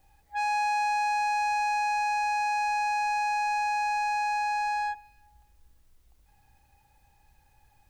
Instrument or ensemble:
accordion